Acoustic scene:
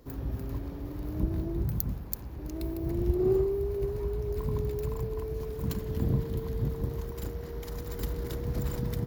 street